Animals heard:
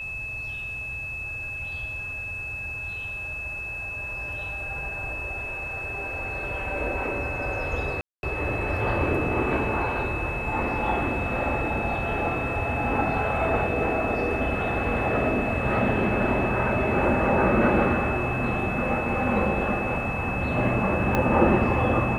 Red-eyed Vireo, Yellow Warbler